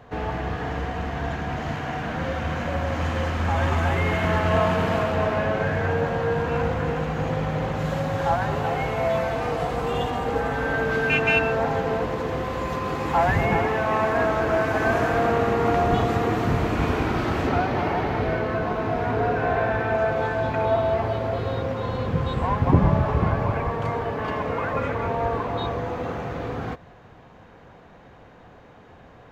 Muezzin on a busy street in Giza (short recording)
A muezzin is singing in the evening in Al Mansoureya Rd, Al Haram, Gizeh, Egypt. The road is full of traffic and many people sound the horn.
Recorded from a roof top.
street, traffic